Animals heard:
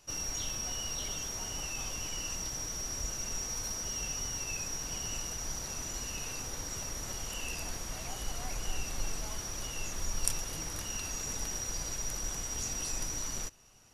Kikuyu White-eye